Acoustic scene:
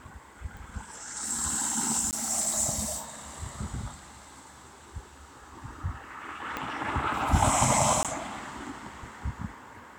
street